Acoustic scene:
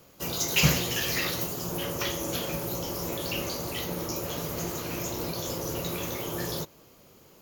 restroom